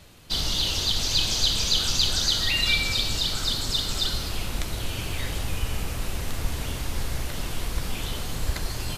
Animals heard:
American Crow, Black-throated Blue Warbler, Ovenbird, Red-eyed Vireo, Ruffed Grouse, Wood Thrush